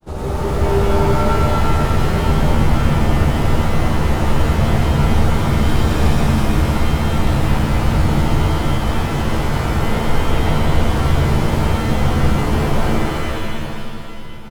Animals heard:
Tufted Titmouse